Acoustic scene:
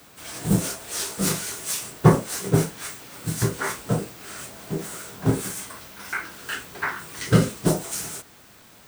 restroom